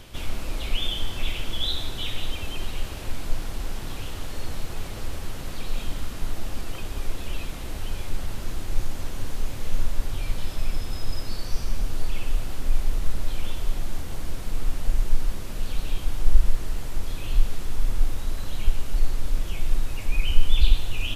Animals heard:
Black-throated Green Warbler, Blue-headed Vireo, Eastern Wood pewee, Scarlet Tanager